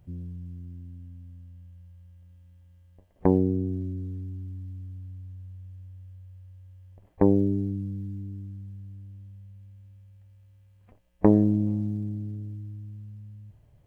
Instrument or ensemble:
electric guitar